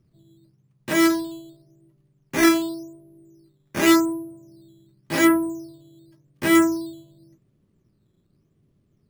Concrete Cello 06 Arco
The "Concrete Cello" pack is a collection of scraping, scratchy and droning improvisations on the cello focussing on the creation of sounds to be used as base materials for future compositions.
They were originally recorded in 2019 to be used in as sound design elements for the documentary "Hotel Regina" by director Matthias Berger for which I composed the music. Part of the impetus of this sampling session was to create cello sounds that would be remiscent of construction machines.
You can listen to the score here :
These are the close-micced mono raw studio recordings.
Neumann U87 into a WA273 and a RME Ufx
Recorded by Barbara Samla at Studio Aktis in France
bow, Cello, concrete, design, film, imitation, instrument, mono, motor, object, objet-sonore, ponticello, quartet, raw, score, scrape, sound, string, sul